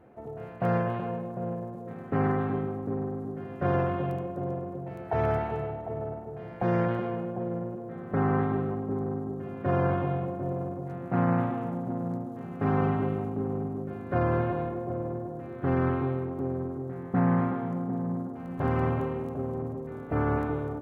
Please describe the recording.
Korg Minilogue with vinyl distortion and grain delay
boc, melancholy, synth, boards, rythmic, loop, korg, analog